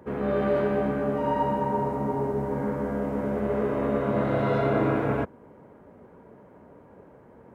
piano impression1
This is a clustered piano-sounds file to show what one could do just by clustering normal, reversed and partly played detuned piano-samples.Great sound to create 'horror' atmospheres.
clustered, creepy, detuned, eery, filmic, horror, impression, instrumental, music, piano, piano-preview, preview, sound-track, soundtrack, tension